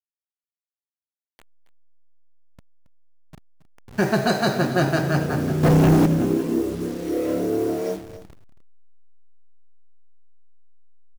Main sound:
laughter